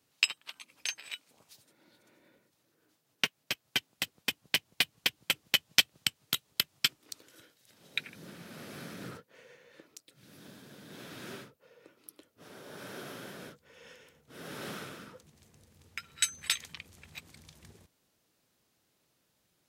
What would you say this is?
Feuer machen
making fire with firestone and steel
fire, firestone, mixed